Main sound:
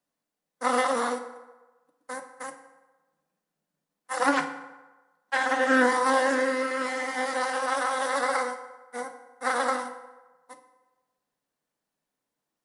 insect buzz